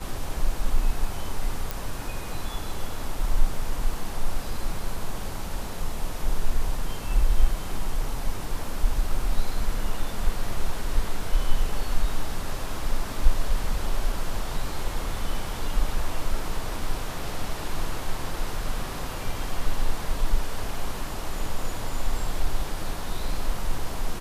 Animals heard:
Golden-crowned Kinglet, Hermit Thrush